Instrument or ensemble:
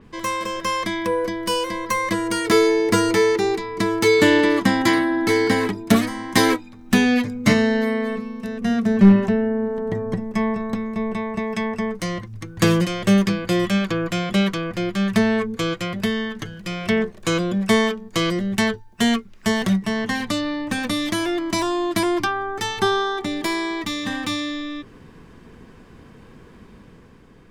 acoustic guitar